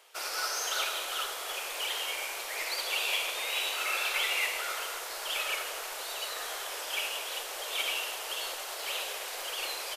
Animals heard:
Black-capped Chickadee, Black-throated Blue Warbler, Eastern Wood pewee, Red-eyed Vireo, Rose-breasted Grosbeak